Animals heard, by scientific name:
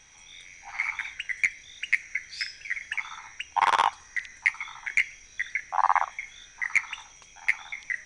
Dendropsophus minutus, Leptodactylus podicipinus, Phyllomedusa sauvagii, Pithecopus azureus